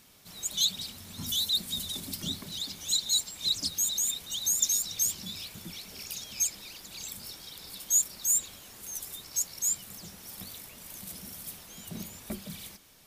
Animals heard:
Red-billed Firefinch, Red-cheeked Cordonbleu